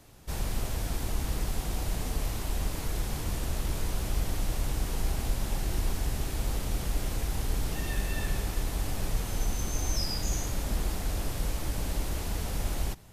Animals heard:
Black-throated Green Warbler, Blue Jay